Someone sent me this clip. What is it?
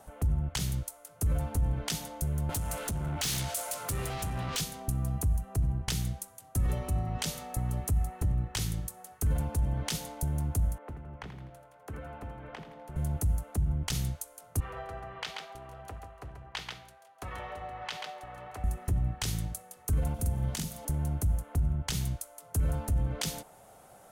Rap loops 001 simple mix 2 long loop 90 bpm
loop, piano, 90bpm, loops, 90, drums, rap, hiphop, beat, hip, hop, drum, bass, bpm